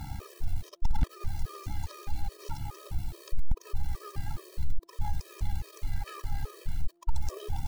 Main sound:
mosquito